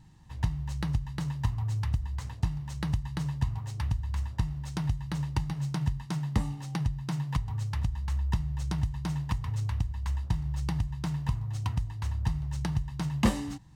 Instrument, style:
drum kit, latin